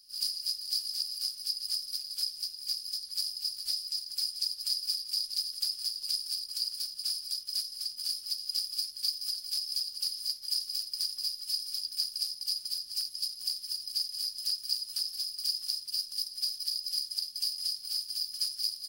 Stereo (large diaphragm condenser (SCM900) and dynamic (SM58) with slight phase adjustment. 122 bpm with tempo embedded with file from Presonus Studio One.